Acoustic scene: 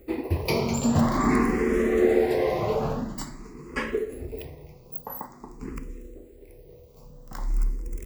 elevator